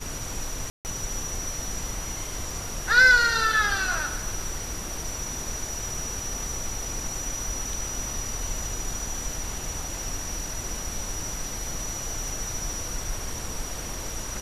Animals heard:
Hadada Ibis